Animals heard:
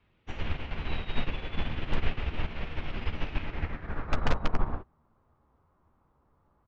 Black-and-white Warbler, Black-capped Chickadee, Black-throated Green Warbler